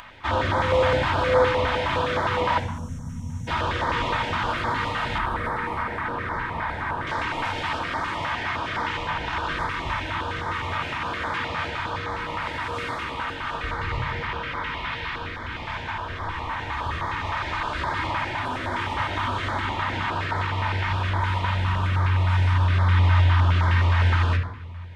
ringroad-traffic
Highway , traffic , cars, atmosphere
atmosphere, highway, Street, Traffic, Urban